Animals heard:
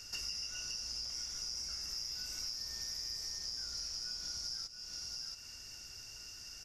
Gray Antbird, Hauxwell's Thrush, Little Tinamou, White-throated Toucan, unidentified bird